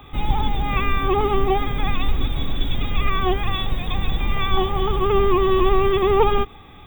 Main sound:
mosquito